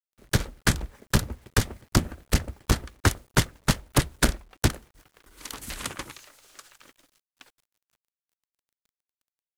Paper-covered Cardboard Impacts
Recording of me punching paper taped to a cardboard box full of VHS tapes in plastic shells, using a TASCAM DR-05X. Silences between hits removed in Audacity, used as sweetener for piñata impacts
You're welcome to share links to your work featuring this sound in the comment section.
While I appreciate and encourage you to credit this account in your work, it's not necessary.
cardboard, foley, hit, impact, paper, pinata, punch, thud